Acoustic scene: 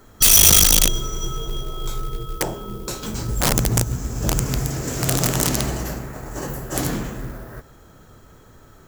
elevator